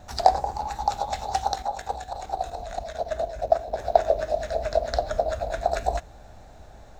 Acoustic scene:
restroom